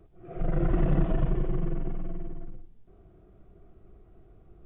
Monster Long Roar 1
A long monster roar.
long, creature, roar, fantasy, monster